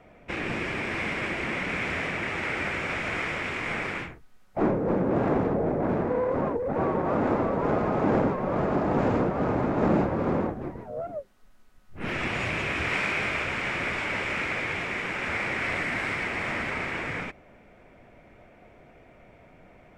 Yeah, I stuck a cheap microphone up my nose, what of it?
nose, breathing